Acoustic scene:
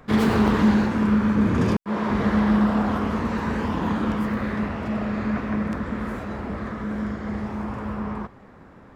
residential area